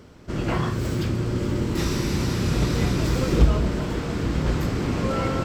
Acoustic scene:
subway